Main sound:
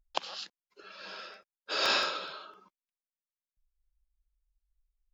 sigh